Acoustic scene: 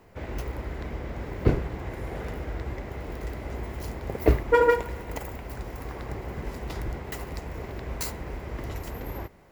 residential area